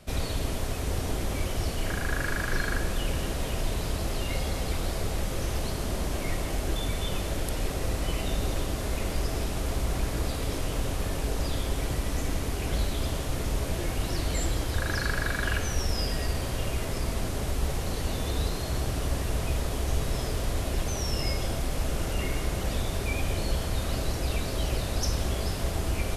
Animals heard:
Eastern Wood-Pewee, Red-winged Blackbird, unidentified bird